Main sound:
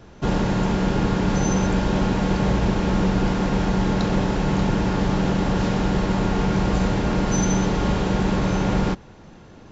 pump